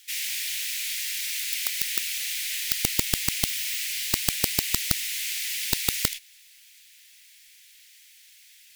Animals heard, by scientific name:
Metaplastes ornatus